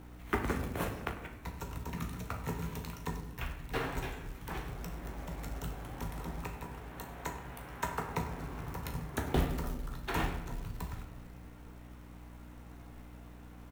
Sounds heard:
keyboard typing, window open close